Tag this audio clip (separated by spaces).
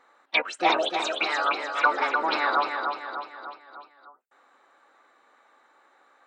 creep future shift quote strange weird sci-fi bizarre reverb delay abstract pitch effect creepy noise electronic digital freaky echo experimental